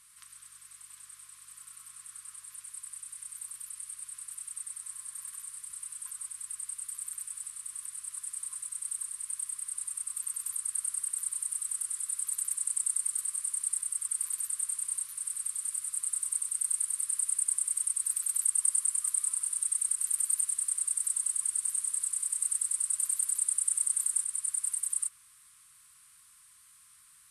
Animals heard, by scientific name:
Tettigonia viridissima